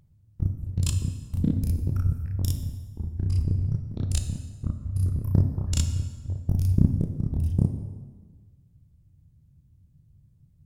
Weird Alien Static 1
This was made from the "Creepy Background Noise 1" I believe and was sped up and HIGHLY altered to sound like this.
abstract, alien, digital, electric, electronic, future, glitch, noise, radio, sci-fi, space, strange, weird